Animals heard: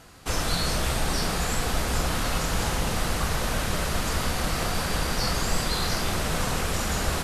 Orange-billed Nightingale-Thrush